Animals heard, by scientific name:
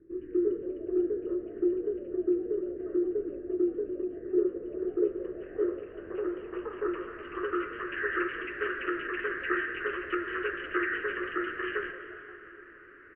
Boana faber, Elachistocleis bicolor, Physalaemus cuvieri, Scinax perereca, Sphaenorhynchus surdus